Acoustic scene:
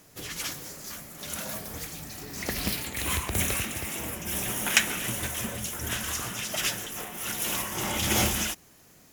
kitchen